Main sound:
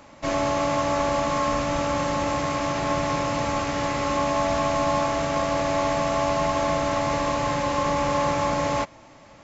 fan